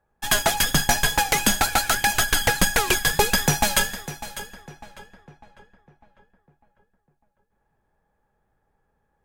130 BPM arpeggiated loop - G#5 - variation 6
This is a 130 BPM 6 bar at 4/4 loop from my Q Rack hardware synth. It is part of the "Q multi 005: 130 BPM arpeggiated loop" sample pack. The sound is on the key in the name of the file. I created several variations (1 till 6, to be found in the filename) with various settings for filter type, cutoff and resonance and I played also with the filter & amplitude envelopes.